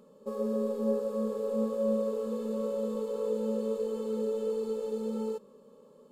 An ethereal sound made by processing female singing. Recording chain - Rode NT1-A (mic) - Sound Devices MixPre (preamp)
blurred, choir, emotion, ethereal, experimental, female, synthetic-atmospheres, vocal, voice